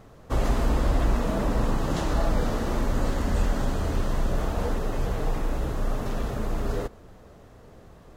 Recorded on a summer night with my Roland R-26 (positioned by the open windows facing out onto Grøndlandsleiret).